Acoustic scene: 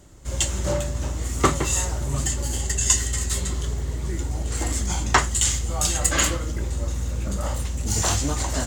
restaurant